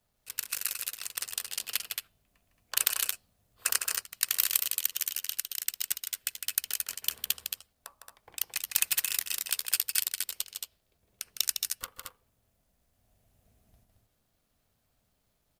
Clicking Dial Barrel Spin
A futuristic barrel clicking sound I created using an ipod holder then tweaked in Audacity.
Thank you
fishing-reel, dial-setting, clicking-sound, toy-clicking, magazine-clicking, Gun, robotic-clicking, module-clicking, Action, Clicking, fishing-pole, Firearm, Barrel